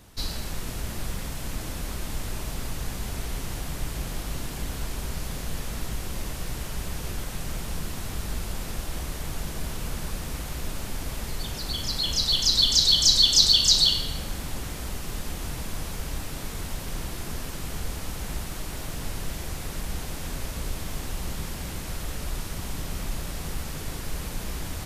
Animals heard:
Ovenbird